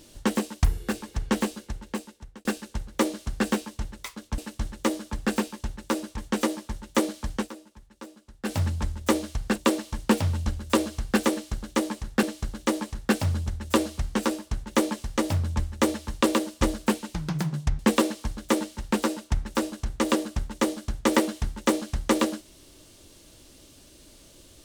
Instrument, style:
drum kit, country